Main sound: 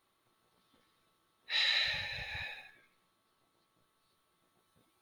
sigh